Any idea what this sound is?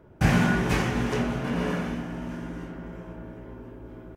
knock over piano2
Piano being knocked over.
being, over, Piano